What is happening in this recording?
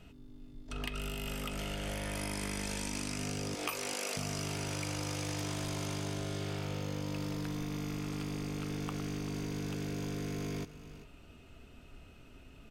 Espresso Coffee Machine